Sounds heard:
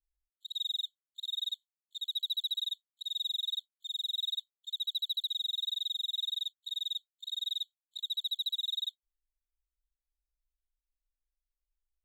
cricket, insect, wild animals, animal